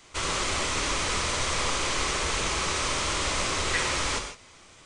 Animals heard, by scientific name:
Boana bischoffi